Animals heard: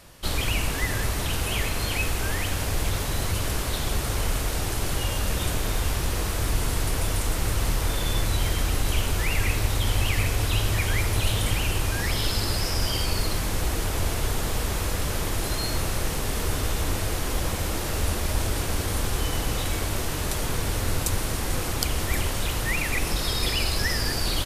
Black-headed Grosbeak, Orange-crowned Warbler